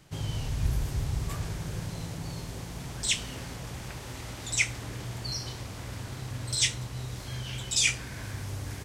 Recorded at Monkey Jungle. A single Lar Gibbon calling throughout the recording, with movement from Long-tailed Macaques and some calls. There are also some birds in the background and some traffic towards the end.